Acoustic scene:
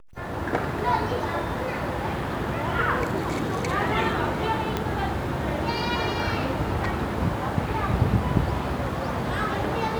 residential area